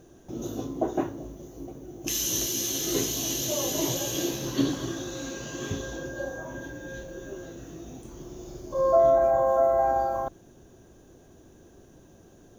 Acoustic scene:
subway